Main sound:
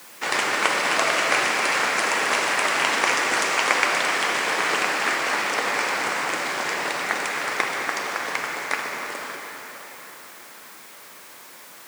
clapping